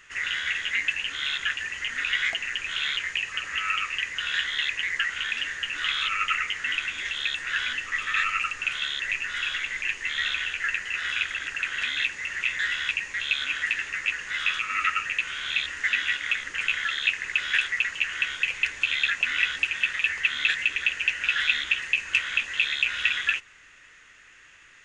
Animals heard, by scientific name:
Boana bischoffi, Dendropsophus nahdereri, Leptodactylus latrans, Scinax perereca, Sphaenorhynchus surdus